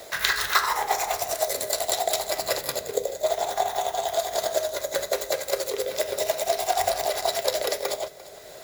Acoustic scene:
restroom